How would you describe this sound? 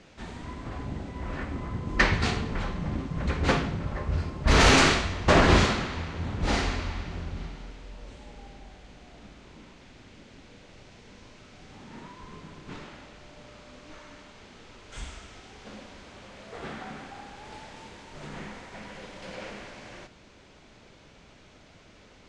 110809-load from the caravan perspective
09.08.2011: tenth day of ethnographic project about truck drivers culture. Oure in Danemark. Loading hall with loading ramp. Sounds of loading redcurrant. Cracking, creaking, rumbling.